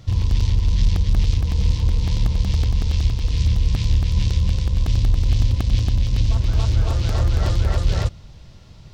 Structual Trp Noise
Buzzing, Industrial, Machinery, Noise, People, Sirens, Trpm